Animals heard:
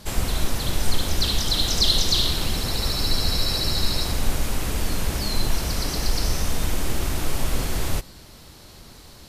Black-throated Blue Warbler, Ovenbird, Pine Warbler